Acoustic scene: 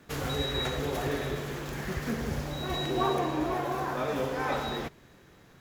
subway station